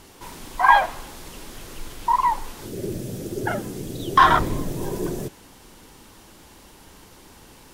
A flock of Gray Cranes (Common Crane) on the fly.
Russia, Taldom, September 2014.
DPA 4060, Telinga Parabolic Reflector, Sony PCM D100 + Sound Devices Mix-PreD
Gently denoising and compression applied.
Autumn, Birds, Crane, Field, Russia